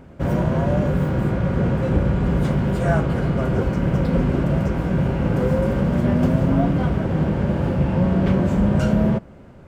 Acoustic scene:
subway